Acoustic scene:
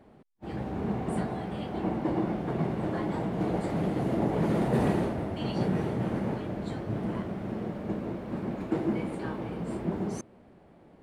subway